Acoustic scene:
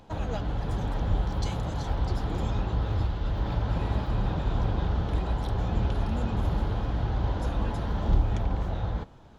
car